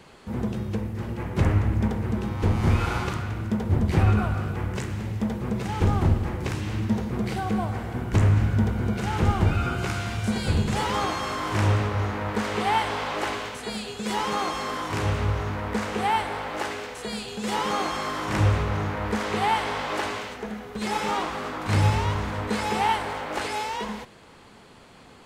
NOPE (MOVIE TRAILER SCORE)
Nope movie trailer score composed by me "Maurice YoungBlaze Clopton"
movie, cinema, trailer